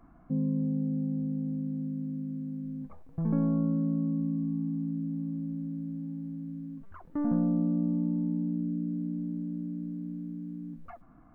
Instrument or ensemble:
electric guitar